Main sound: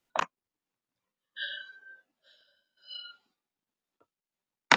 sigh